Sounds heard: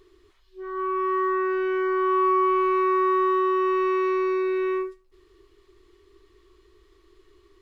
wind instrument and woodwind instrument, musical instrument, music